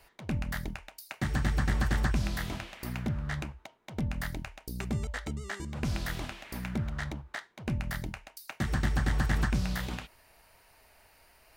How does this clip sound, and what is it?
Un Poco de Chile 130 bpm
I created these perfect loops using my Yamaha PSR463 Synthesizer, my ZoomR8 portable Studio, and Audacity.
loops, beats, drums, dubstep, rock, groove, guitar, loop, bass, synthesizer, pop, music, bpm